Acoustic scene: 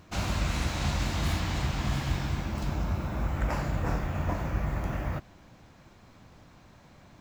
residential area